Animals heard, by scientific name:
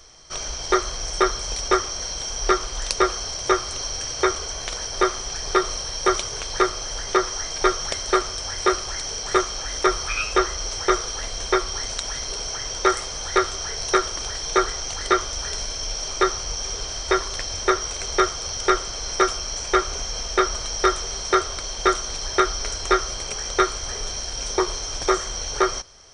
Boana albomarginata, Boana faber, Leptodactylus notoaktites